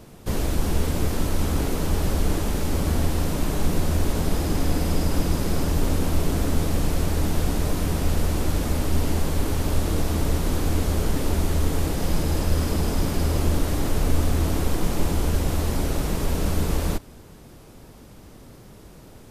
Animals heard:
Dark-eyed Junco